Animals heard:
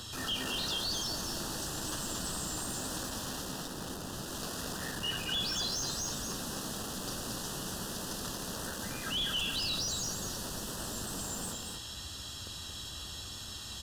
Black-throated Green Warbler, Blackburnian Warbler, Swainson's Thrush